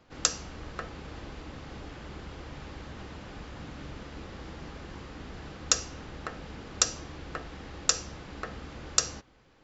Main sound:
valve